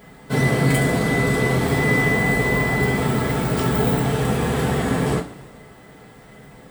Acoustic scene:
street